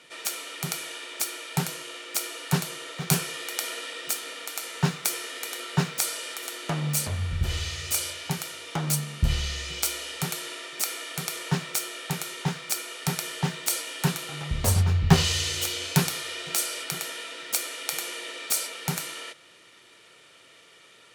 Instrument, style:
drum kit, jazz